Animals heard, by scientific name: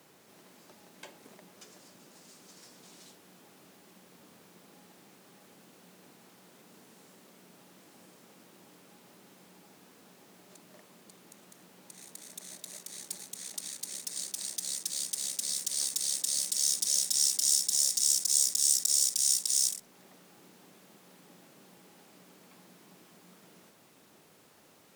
Chorthippus mollis